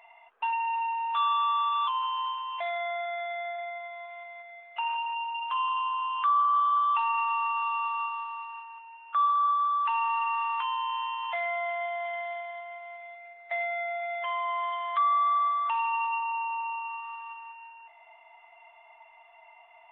An attention tone commonly play in most Indonesian train station just before departure of a train